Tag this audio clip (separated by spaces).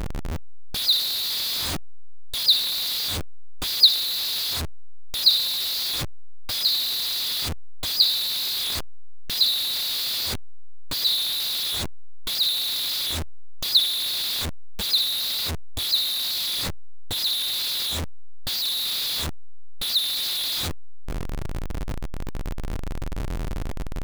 stereo binaural